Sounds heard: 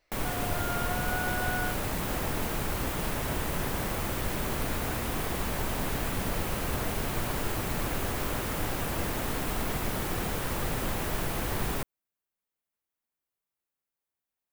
wind instrument and woodwind instrument, musical instrument, music